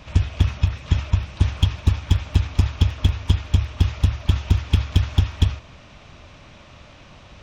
The sound of my 1970 Royal Enfield Bullet.
Motorcycle, Idling, Bike, Start, Bullet, Enfield, Royal, English, India, Vintage, Old